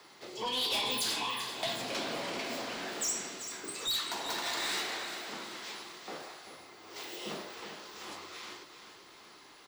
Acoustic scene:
elevator